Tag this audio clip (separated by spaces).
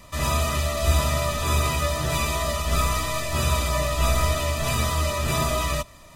psycho attack scare dramatic stab jump-out startle film cinematic movie-surprise horror stabbing-music strings jump jump-scare